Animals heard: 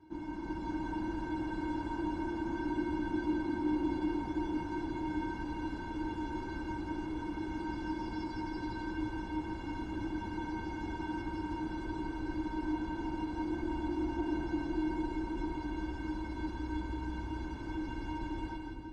Yellow-rumped Warbler